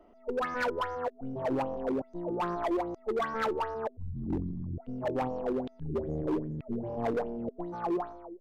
02130funky intro
This is the 3rd little motif or tune made from the
free bubble recording. By "warping" the sounds, so
to speak, using equalization changes, pitch changes,
Gverb, and harmonic generation, I created notes and
made a kind of motif.
guitar, music